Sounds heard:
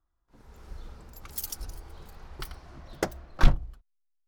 car, motor vehicle (road), vehicle